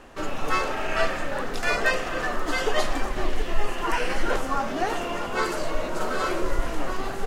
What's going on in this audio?
fair, stalls, accorfair, stalls, accordion, city, presentation, wine festival, a walk, market, mall, Poland
a, accordion, city, fair, festival, mall, market, presentation, stalls, walk, wine